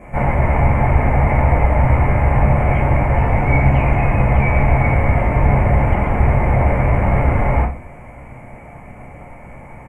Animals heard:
Baltimore Oriole, Chestnut-sided Warbler